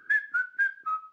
Alexia navarro02
Description de base: Whistlings on a bed recorded in my room.
Typologie (P. Schaeffer): V'' itération variée
Morphologie:
-Masse: Son cannelés
-Timbre harmonique: éclatant
-Grain: lisse
-dynamique: attaque franche
-profil mélodique: variation scalaire
-Profil de masse: peu de basse
Alexia, Audacity, Lyon3